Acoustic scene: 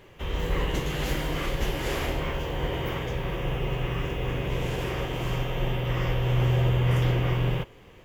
elevator